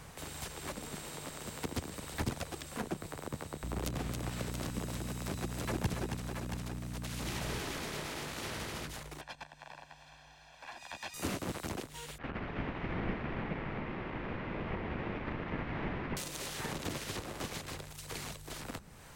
Ambience Monitor Static Loop 01
An electric static ambience loop sound to be used in sci-fi games, or similar high tech sounding games. Useful for envionments with computers, or televisions, for making an eerie feeling of abandonment while the main character is unraveling big secrets.
ambience, atmosphere, computer, electronic, gamedev, gamedeveloping, gaming, indiedev, loop, sci-fi, sfx